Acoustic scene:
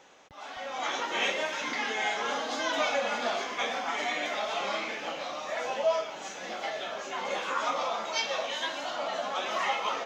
restaurant